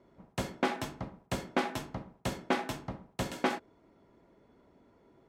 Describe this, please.
odd time beat 120bpm-04
odd time beat 120bpm